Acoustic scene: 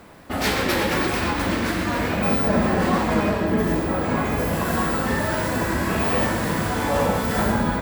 cafe